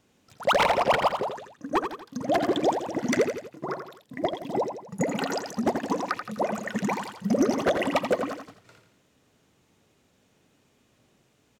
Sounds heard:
gurgling, water